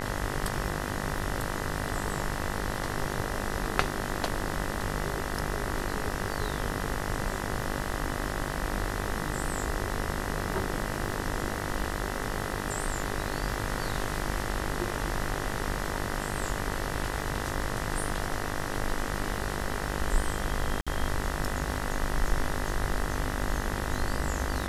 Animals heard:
Rufous-collared Sparrow, unidentified bird